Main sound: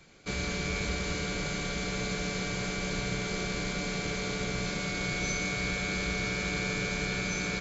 pump